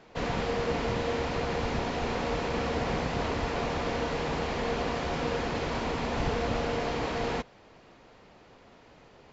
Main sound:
fan